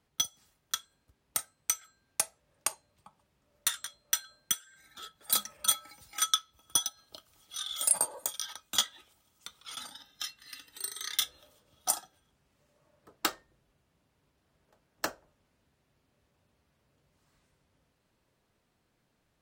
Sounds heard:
cutlery dishes, light switch